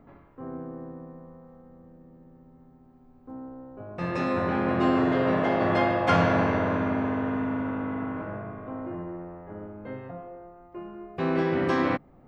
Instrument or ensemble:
solo piano